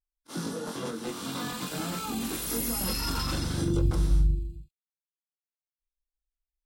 radio shudders9x
sound-effect, shudder, grm-tools, radio